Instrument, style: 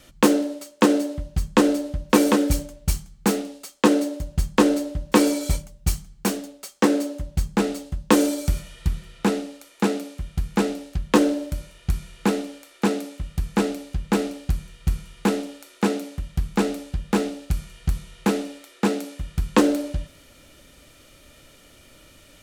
drum kit, funk